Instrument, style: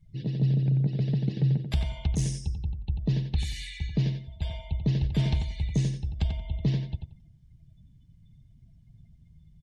drum kit, blues